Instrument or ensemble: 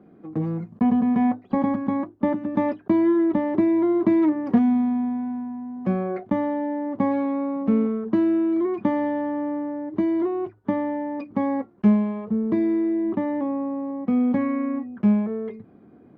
acoustic guitar